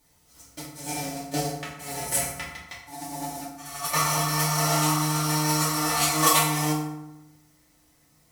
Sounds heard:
insect, wild animals, animal